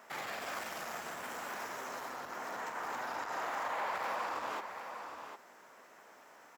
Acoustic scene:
street